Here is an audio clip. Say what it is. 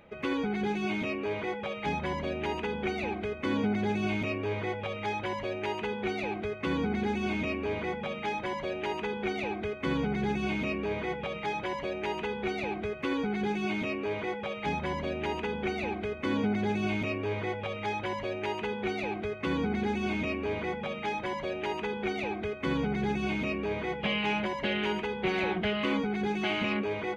Guitar and Piano Music
Free, Guitar, Loop, Music, Piano, Sound